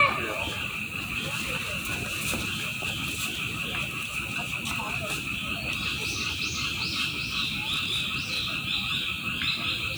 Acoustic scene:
park